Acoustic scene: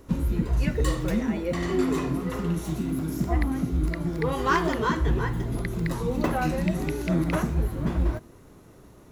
restaurant